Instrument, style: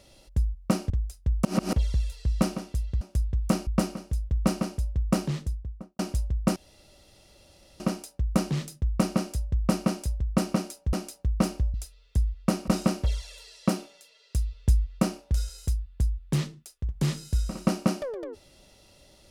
drum kit, rock